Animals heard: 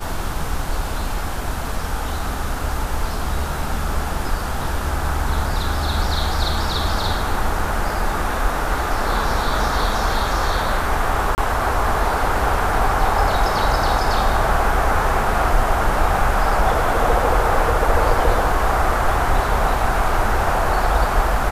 Ovenbird, Red-eyed Vireo